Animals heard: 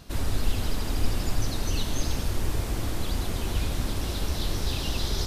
Chipping Sparrow, Indigo Bunting, Ovenbird, Red-eyed Vireo